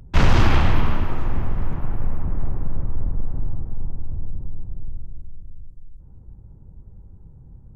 A big "you are there" deafening impact explosion, like a huge rocket hitting the ground and exploding underneath your feet. I used samples from sandyrb, nthompson, Noisecollector, and Jobro. Thanks guys!
EDIT: You gotta have good speakers to get the full 'impact' of this :D